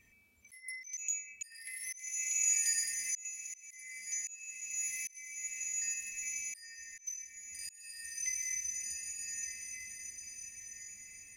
copper-chimes
A couple of minutes of small copper wind chimes, HQ, wind free.
windchimes, metal, chimes